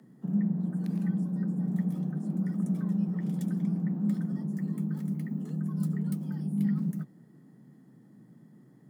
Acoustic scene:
car